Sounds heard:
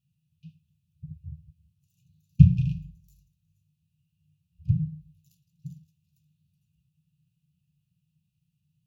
keychain, wardrobe drawer open close